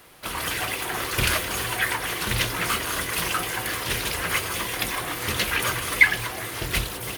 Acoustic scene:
kitchen